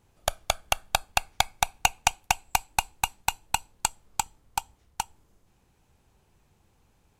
spoon in a cup
spoon makes sound in cup
Löffel macht geräusche im Becher
coffee, cup, spoon, tea, teacups